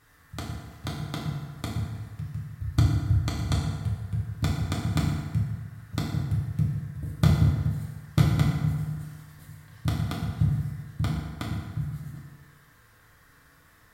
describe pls
Klikání na touchpad
windows, touchpad, computer, machine